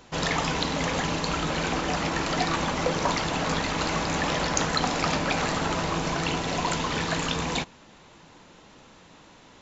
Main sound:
pump